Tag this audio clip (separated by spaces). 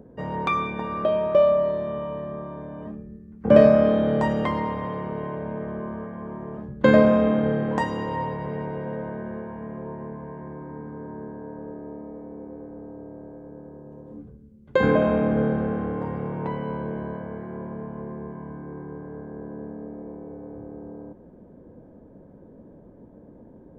small-room close-mic xy-stereo upright-piano experimental improvisation Rode-NT4 dark